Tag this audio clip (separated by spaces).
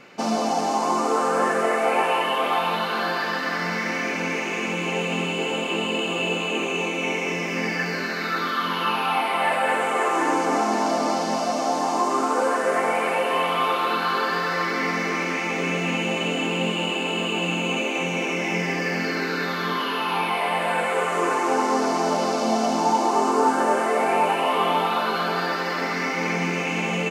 ambient sample pad